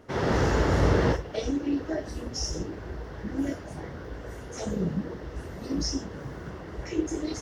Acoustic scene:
subway